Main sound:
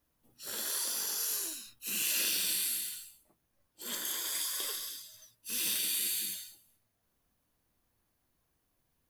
sneeze